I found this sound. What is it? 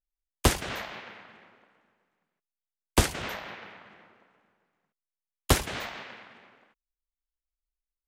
Automatic Assault Rifle
Made in ableton live, layered and processed together and assembled into a loop resembling automatic fire. Couple single shots with minor pitch differences in there for bonus.
assault, battle, gun, military, rifle, shot, war, weapon